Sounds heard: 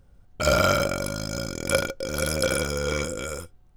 burping and eructation